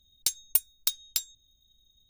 Foley effect with the purpose of simulating bells